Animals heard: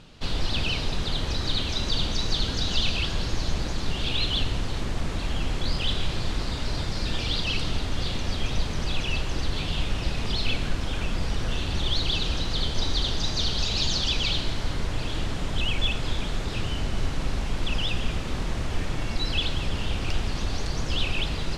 Chestnut-sided Warbler, Ovenbird, Red-eyed Vireo